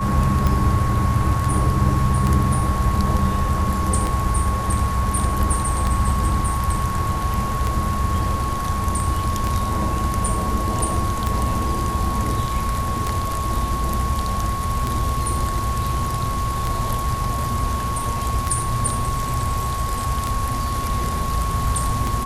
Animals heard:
unidentified bird